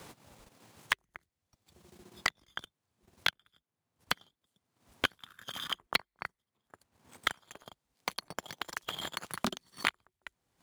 stones falling MORPHAGENE
Small stones being dropped on each other.
ambient, morphagene